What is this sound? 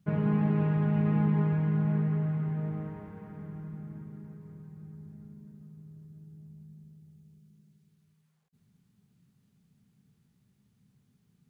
Sad Movie sounds 02
Movie, Film, Free, sound, Cinematic, Sad